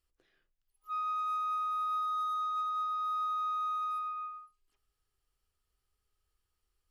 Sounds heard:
wind instrument and woodwind instrument, musical instrument, music